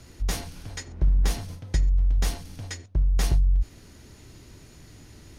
Breaks Fat Hammer Beat 03
big beat, dance, funk, breaks
beat, big, breaks, dance, funk